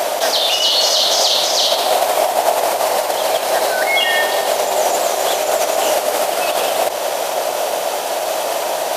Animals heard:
Black-and-white Warbler, Ovenbird, Wood Thrush